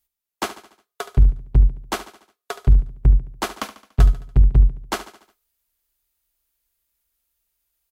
Cuppy 80bpm
Again, another simple drum loop you can use for your projects.
trap, noise, lo-fi, artificial, lofi, electronic